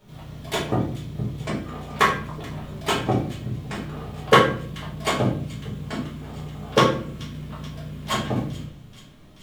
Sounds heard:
mechanisms, car, motor vehicle (road), vehicle